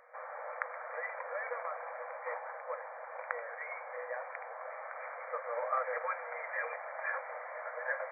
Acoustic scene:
car